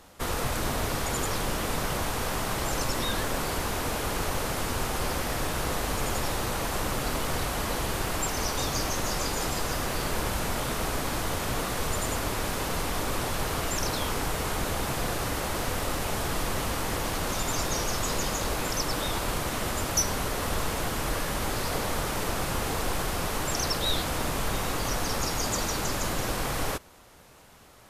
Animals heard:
Mountain Chickadee, Wilson's Warbler